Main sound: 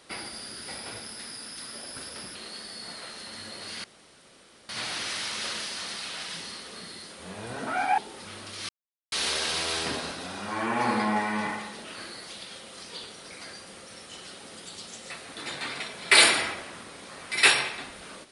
cow moo